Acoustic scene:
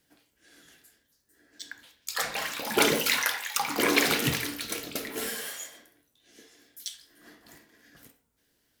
restroom